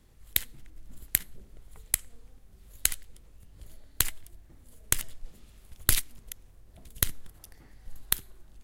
mySound MES Moha
Barcelona, Mediterrania, mySound